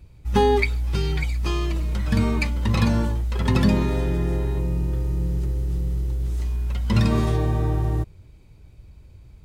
scales downward on my old guitar